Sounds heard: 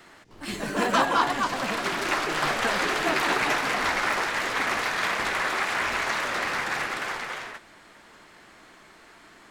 applause, crowd, human group actions